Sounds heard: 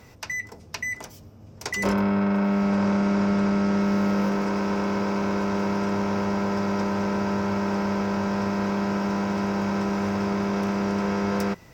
microwave